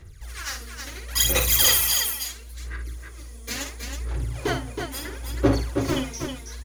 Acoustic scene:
kitchen